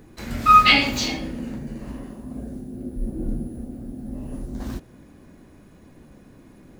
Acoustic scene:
elevator